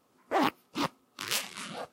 pulling jacket zipper